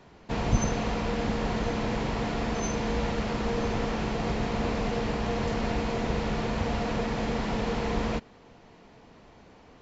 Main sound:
fan